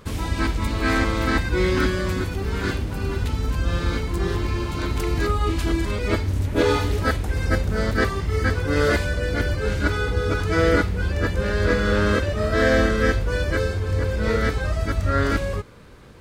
street accordeonist
Accordionist from eastern europe improvising tango music near the river Rhine in Cologne, Germany. Marantz PMD 671, Vivanco EM35
accordion, city, downtown, field-recording, music, people, street, tango